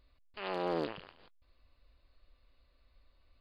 wet fart
fart, wet